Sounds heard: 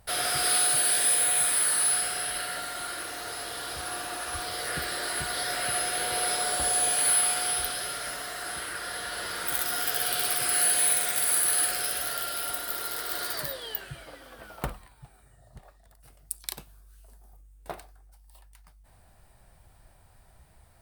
footsteps, vacuum cleaner